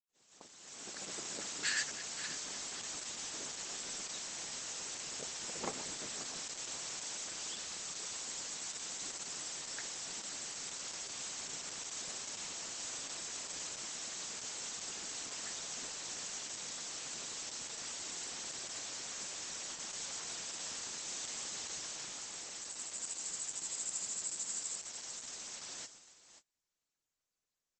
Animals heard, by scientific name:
Omocestus bolivari